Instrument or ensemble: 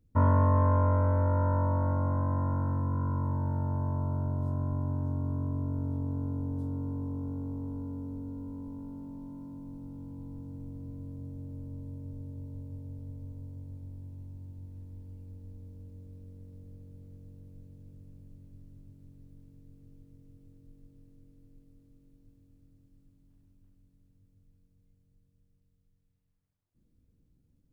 grand piano